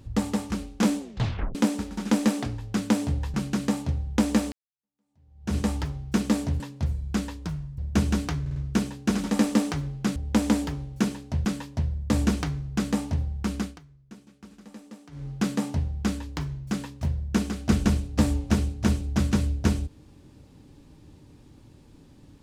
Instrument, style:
drum kit, latin